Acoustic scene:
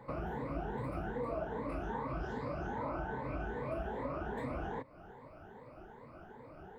subway station